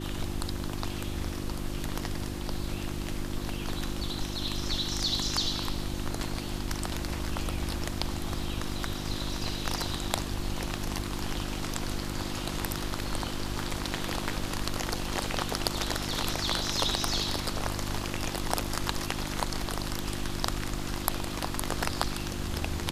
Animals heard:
Eastern Wood pewee, Ovenbird, Red-eyed Vireo